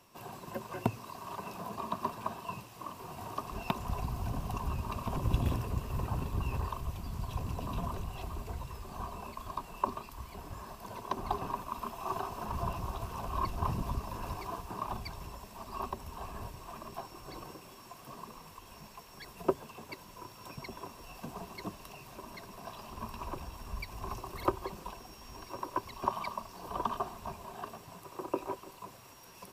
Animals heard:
Kikuyu White-eye